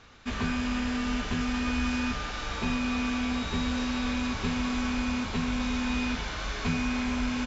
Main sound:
slide rail